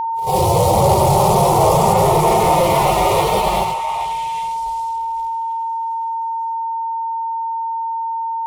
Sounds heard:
waves and surf, ocean, water